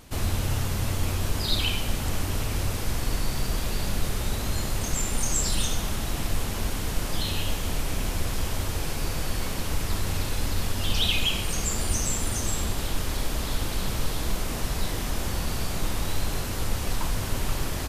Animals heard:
Black-and-white Warbler, Black-throated Green Warbler, Eastern Wood pewee, Ovenbird, Red-eyed Vireo